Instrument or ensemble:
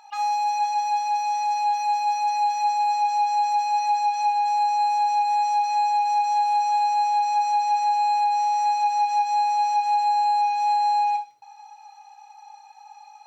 baroque alto recorder